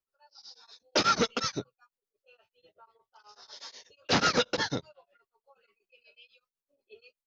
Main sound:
cough